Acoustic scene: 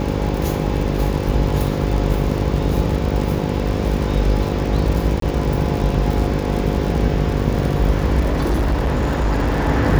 elevator